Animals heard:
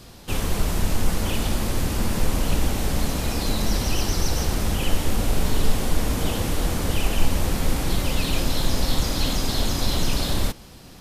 Black-throated Blue Warbler, Ovenbird, Red-eyed Vireo